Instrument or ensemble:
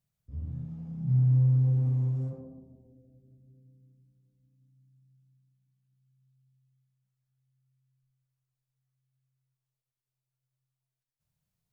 bass drum